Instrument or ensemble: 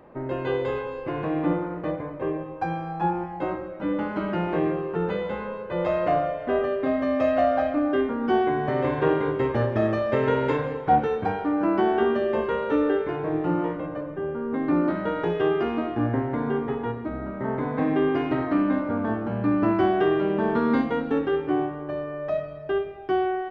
solo piano